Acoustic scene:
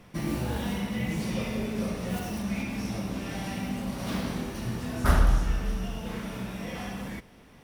cafe